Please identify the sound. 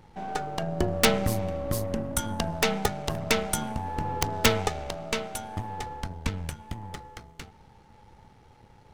Vivace, con screamo - No Solo
bartok, con, screamo, vivace